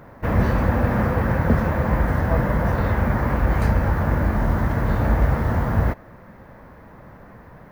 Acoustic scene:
residential area